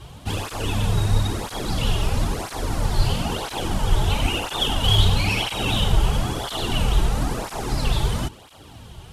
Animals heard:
Black-capped Chickadee, Red-eyed Vireo, Scarlet Tanager